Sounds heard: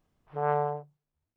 brass instrument, musical instrument, music